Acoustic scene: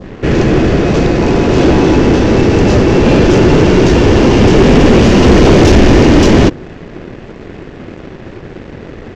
street